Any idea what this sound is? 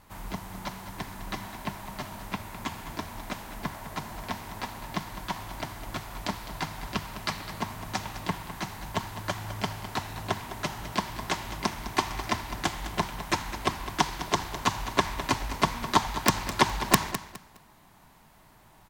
Hevonen, tulo, kaviot / Horse approaching at a lazy trot on asphalt, stopping, hooves clattering
Hevonen lähestyy laiskaa ravia asfaltilla, pysähtyy, kavioiden kopsetta.
Paikka/Place: Suomi / Finland / Kitee, Sarvisaari
Aika/Date: 12.07.1982